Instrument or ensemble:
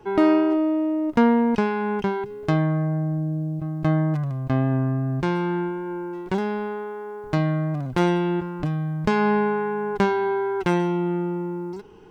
acoustic guitar